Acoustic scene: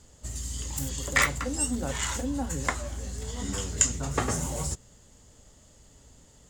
restaurant